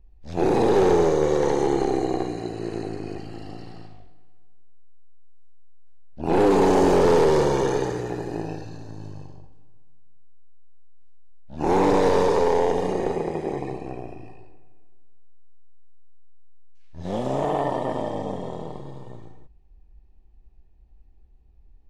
My angry voice screams/shouts slowed down to 50% and added a bit of reverb.
Recorded with Zoom H2. Edited with Audacity.